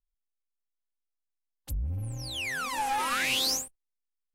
Time-Mahchine Up:Short
Edited, Free, Mastered